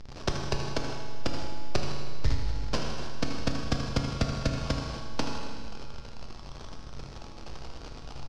Loop Addon 4 122 bpm
122, loop, 4, bpm, addon